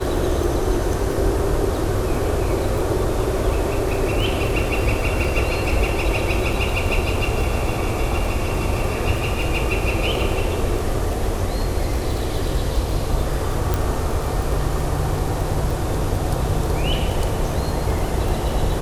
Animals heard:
Great Crested Flycatcher, Northern Flicker